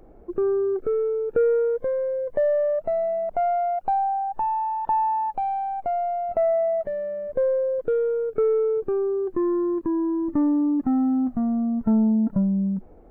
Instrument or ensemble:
electric guitar